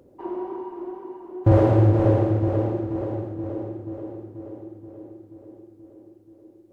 Sci-Fi High Tones
Weird tones coming from a synthesizer, creating a sci-fi atmosphere.
tone, tones, artificial, scifi, atmopshere, droid, synthesizer, robot, things, high, drone, sci-fi, space, low, bladerunner, stranger, evolving